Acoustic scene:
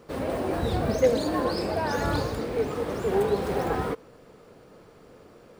residential area